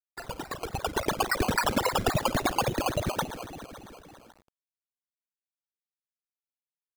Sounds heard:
chime, bell